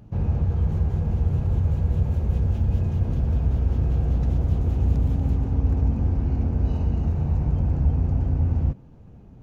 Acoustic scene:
car